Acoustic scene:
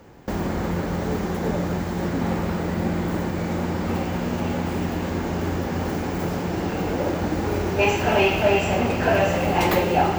subway station